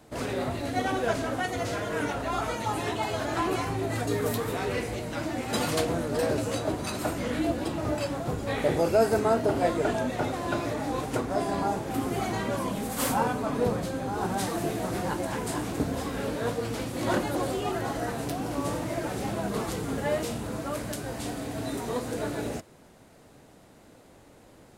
Barbaco Mercado Apan003
Restaurante de barbacoa en mercado de Apan Hidalgo. Mexican BBQ tipical restaurant in México.
bullicio, comiendo, eating, gente, hablando, people, Restaurant, Restaurante, talking, walas